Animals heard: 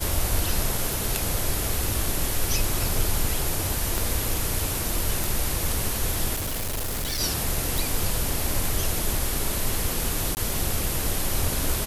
Hawaii Amakihi